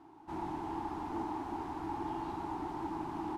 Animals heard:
Red-eyed Vireo